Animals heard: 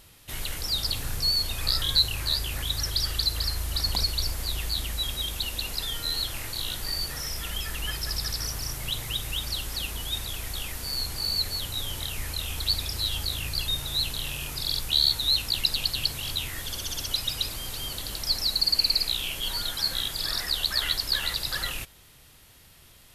Erckel's Francolin, Eurasian Skylark